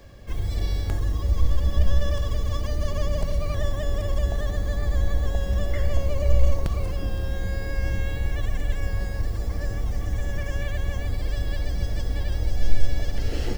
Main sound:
mosquito